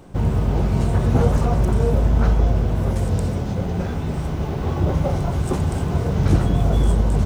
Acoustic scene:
bus